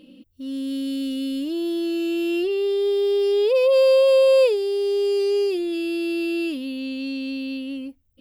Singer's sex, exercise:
female, arpeggios